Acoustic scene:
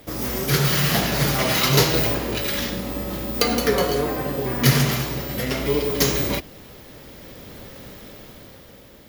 cafe